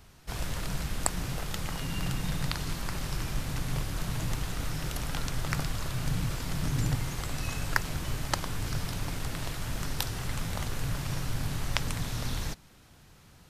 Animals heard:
Blackburnian Warbler, Hermit Thrush, Ovenbird